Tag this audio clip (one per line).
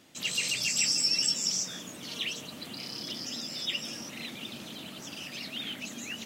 Green-woodpecker
spring
Chaffinch
ambiance
mediterranean-forest
Cuckoo
bees
Alentejo